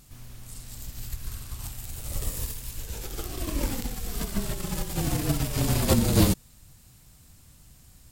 peeling tape off of a masking tape roll